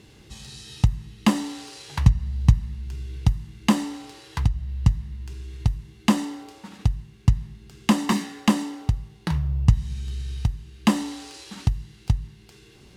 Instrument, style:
drum kit, rock